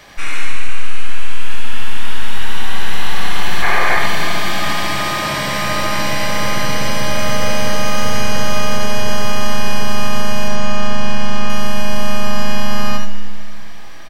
The 100% genuine and original HTX sound in stereo :P
3 merged samples featuring 21 group-panned notes with portamento and plenty dialed up effects like chorus, delay and reverb, everything except external panning and volume-ramps are coming straight out of the X-station.
Rumor has it that the core of the original THX-sound actually was programmed in Csound in case you want to recreate the original. A google search will give you the right pointer.
movie, cinematic, film